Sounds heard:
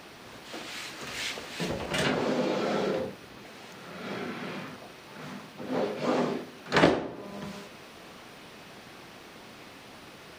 wardrobe drawer open close